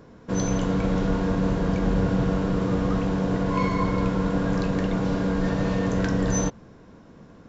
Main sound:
pump